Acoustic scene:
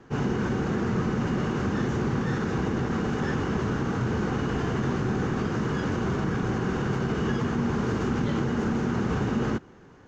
subway